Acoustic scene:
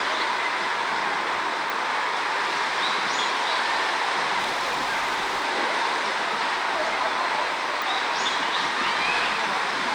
park